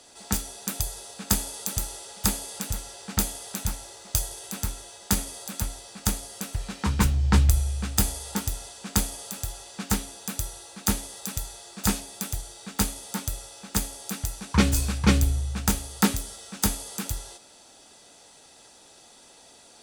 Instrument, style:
drum kit, rock